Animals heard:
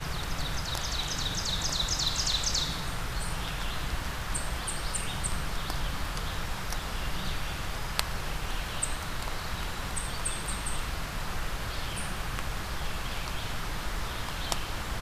Ovenbird, Red-eyed Vireo, Unknown